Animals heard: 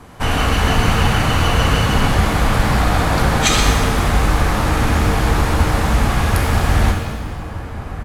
Common Grackle, Northern Flicker